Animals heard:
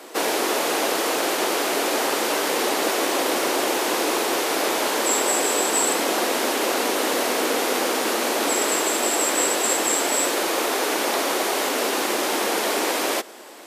Golden-crowned Kinglet